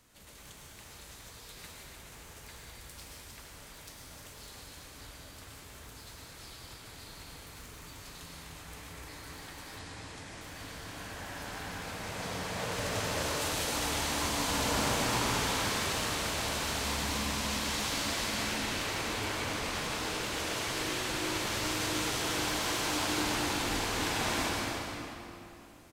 panphilova rainy morning 9am sunday
Noise of the Panphilova street, Omsk, Russia. 9am, sunday. Rain. Noise of cars and truck.
XY-stereo.
morning, car, athmosphere, noise, rain, street